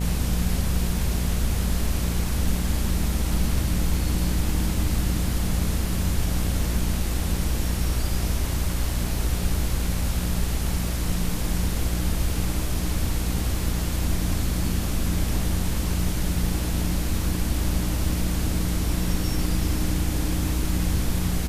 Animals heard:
Black-throated Green Warbler